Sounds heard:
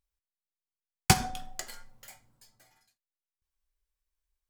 thump and thud